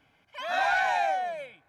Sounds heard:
cheering, human group actions